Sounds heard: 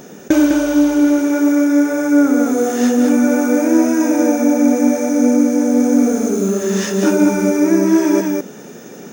human voice